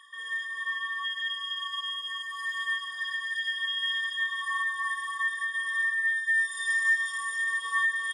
glass pad reverb
Trying to get a bowed glass pad! A glass of water tuned, if I remember right, to A, and bowed mercilessly with wet fingers.
Recorded by Sony Xperia C5305, heavely edited in Audition.
glass-pad, bowed-glass, dream, pad, glass, sweet, drone